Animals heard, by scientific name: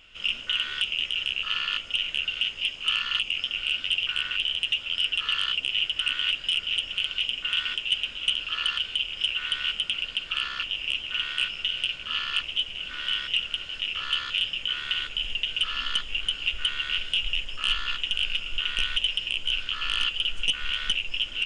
Leptodactylus latrans, Scinax perereca, Sphaenorhynchus surdus